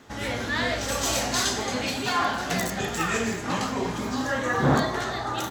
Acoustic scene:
cafe